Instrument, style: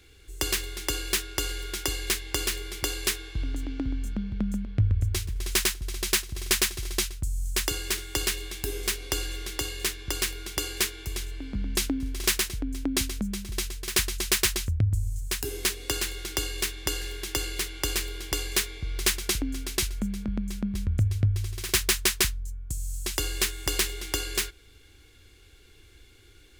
drum kit, afrocuban